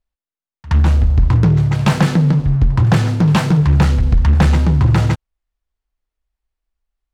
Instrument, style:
drum kit, pop